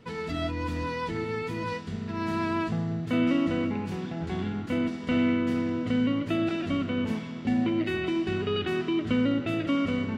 Country Road
A happy country style song with various instruments.
acoustic, violin, happy, tonk, country, midwest, music, america, farm, usa, piano, guitar, song, cowboy, nature, honky